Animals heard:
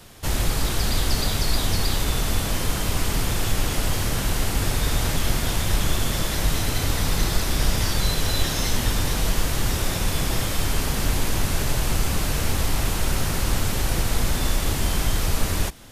Black-capped Chickadee, Black-throated Green Warbler, Hairy Woodpecker, Ovenbird